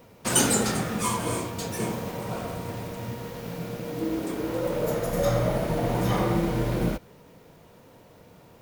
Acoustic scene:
elevator